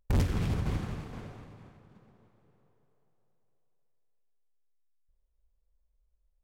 A totally synthetic explosion sound that could be the firing of a large gun instead of a bomb exploding. The reverberant tail is relatively short, in contrast to many others in this pack. Like the others in this series, this sound is totally synthetic, created within Cool Edit Pro (the ancestor of modern-day Adobe Audition).
bomb, gun, good, blast, synthetic